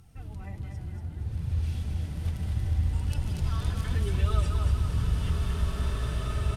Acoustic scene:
car